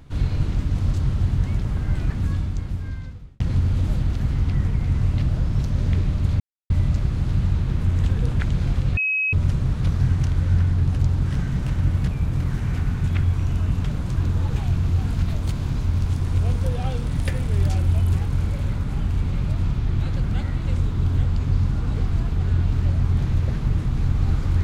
wayside at harbor
brisk wayside in Hamburg at the Elbe. Kids playing soccer
Wegesrand in Hamburg, Övelgönne, fußballspielende Kinder
harbor, soundscape, voice